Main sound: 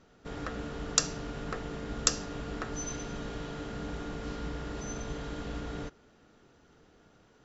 valve